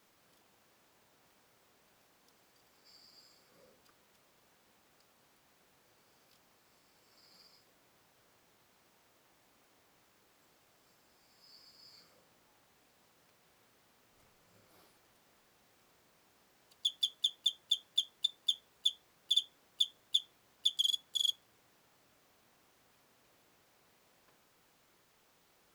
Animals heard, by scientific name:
Eugryllodes escalerae